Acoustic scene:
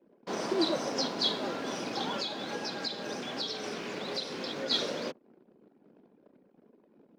park